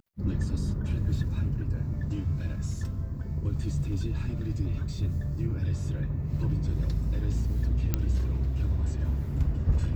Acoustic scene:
car